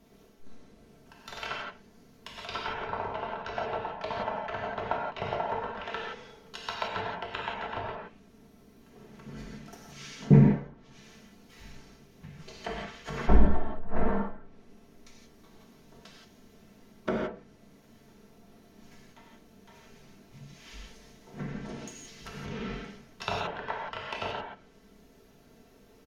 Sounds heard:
keyboard typing, window open close